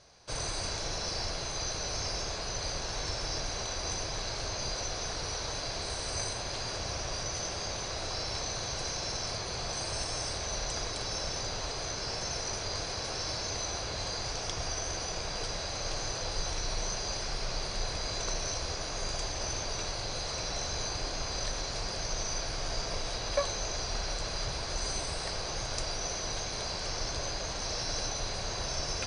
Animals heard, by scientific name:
Boana faber